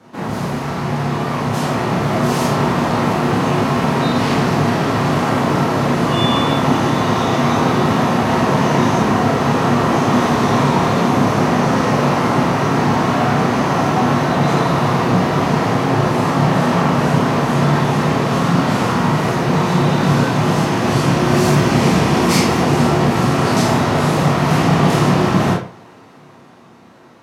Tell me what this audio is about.
180623 AMBIÊNCIA URBANA 01 60s
Urban ambience normalized to -3dB.